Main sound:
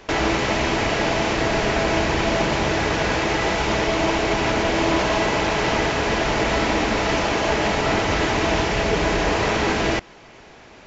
fan